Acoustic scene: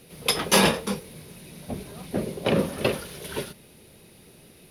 kitchen